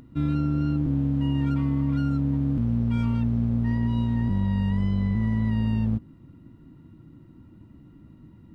Paterne Austère
strange clarinet mixed with bass
clarinette, bass